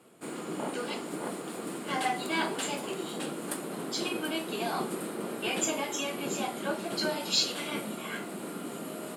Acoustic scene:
subway